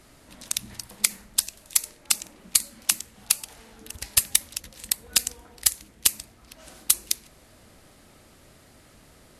mySound LBFR serhat
Sounds from objects that are beloved to the participant pupils at La Binquenais the secondary school, Rennes. The source of the sounds has to be guessed.
cityrings, France, LaBinquenais, mySound, pencil, Rennes, Serhat